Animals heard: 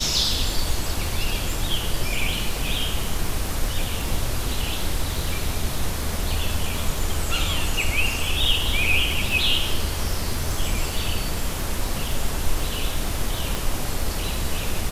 Black-capped Chickadee, Black-throated Green Warbler, Blackburnian Warbler, Ovenbird, Red-eyed Vireo, Scarlet Tanager, Yellow-bellied Sapsucker